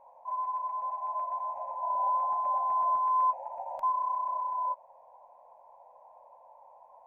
A Phase shift Keying (PSK) signal in Short Wave as heard in a Kenwood TS-950sdx receiver - USB mode / 500 Hz. BW.
Communications, PSK, Radio, Short-wave, Signal